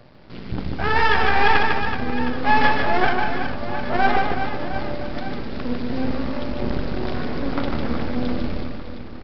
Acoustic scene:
restaurant